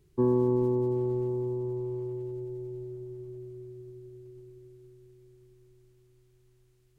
B, on a nylon strung guitar. belongs to samplepack "Notes on nylon guitar".
b, guitar, music, note, nylon, string, strings